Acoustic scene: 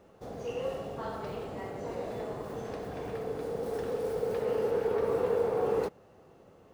subway station